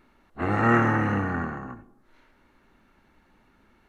roar subdued
Recording of a roar used in a computer game for a monster. This is the more subdueed version of three alternating sounds. Recorded with a Sony PCM M-10 for the Global Game Jam 2015.
computer-game, effect, game, monster, roar, sfx, subdued, video-game